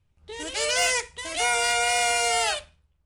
Two Kazoo Fanfare
Two kazoos playing a similar fanfare in fifths harmony